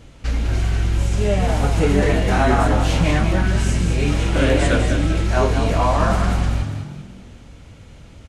office ambience long4
Sounds of a small office recorded with Olympus DS-40 with Sony ECMDS70P.
office, field-recording